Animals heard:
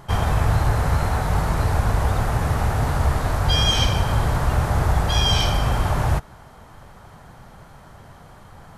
Blue Jay